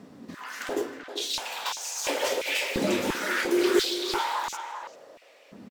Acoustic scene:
restroom